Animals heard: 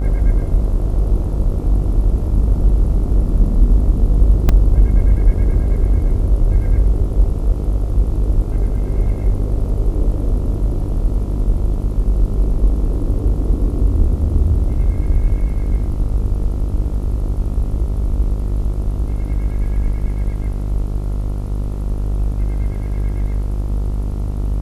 White-breasted Nuthatch